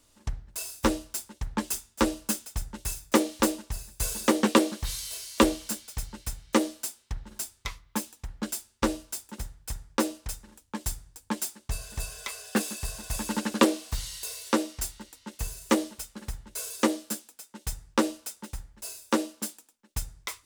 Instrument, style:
drum kit, soul